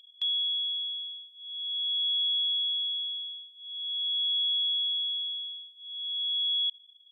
Ringing loop
High-pitched ringing sound